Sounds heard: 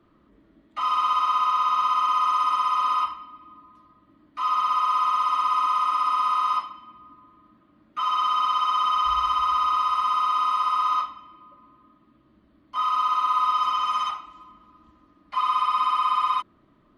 bell ringing, footsteps, light switch, phone ringing